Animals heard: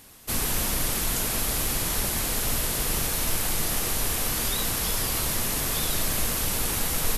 Hawaii Amakihi